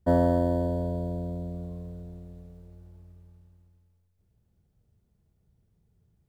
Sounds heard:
acoustic guitar, guitar, plucked string instrument, musical instrument, music